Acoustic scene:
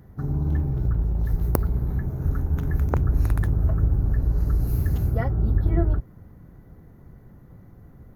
car